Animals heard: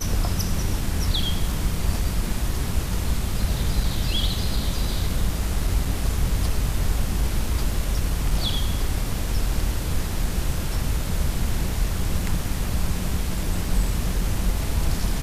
Blue-headed Vireo, Ovenbird